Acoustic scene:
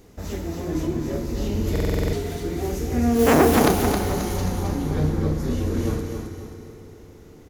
crowded indoor